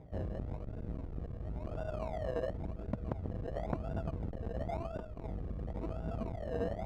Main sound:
mosquito